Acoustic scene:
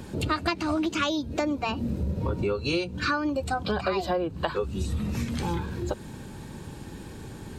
car